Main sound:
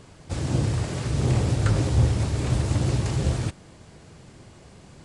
thunder